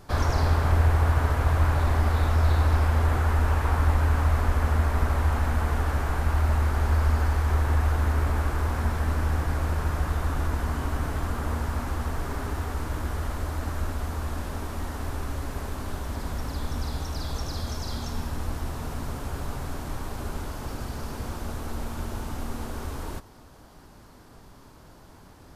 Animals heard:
Ovenbird